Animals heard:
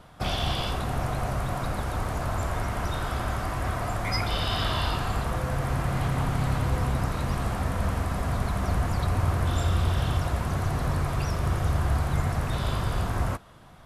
American Goldfinch, Red-winged Blackbird